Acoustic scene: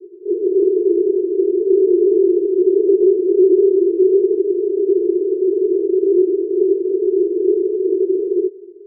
subway